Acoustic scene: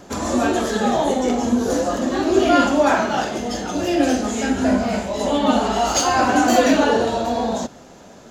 restaurant